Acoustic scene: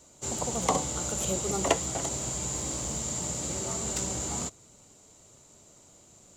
cafe